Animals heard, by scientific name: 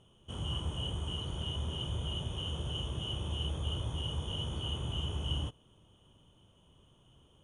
Oecanthus fultoni